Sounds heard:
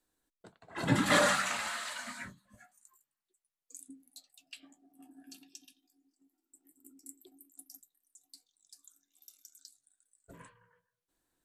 running water, toilet flushing